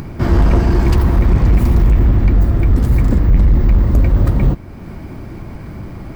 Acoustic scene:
car